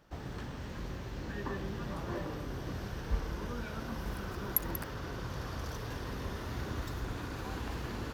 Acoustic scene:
residential area